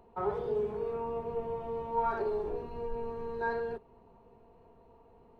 Call to Prayer recorded outside Jumeirah Mosque, Dubai. January 2012